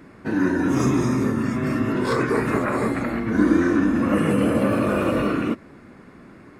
Zombie Group 8D
Multiple people pretending to be zombies, uneffected.
horror, solo